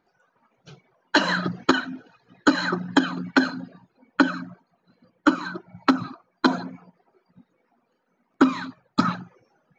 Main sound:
cough